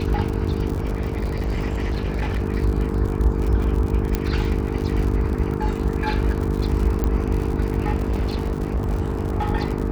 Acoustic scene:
park